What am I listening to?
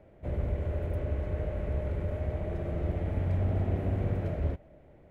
truck-inside-04
Inside the cabin of a haul truck, filled with sand, driving.
fieldwork, loader, transport, gears, inside, driving, transportation, haul, volvo, lorry, truck, sand, cabin, digging